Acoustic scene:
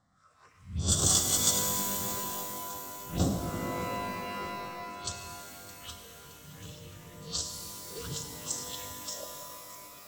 kitchen